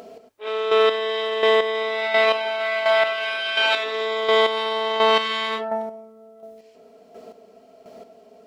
Violin - A3 - bad-timbre
Part of the Good-sounds dataset of monophonic instrumental sounds.
instrument::violin
note::A
octave::3
midi note::45
good-sounds-id::3826
Intentionally played as an example of bad-timbre
single-note, multisample, neumann-U87, good-sounds, A3, violin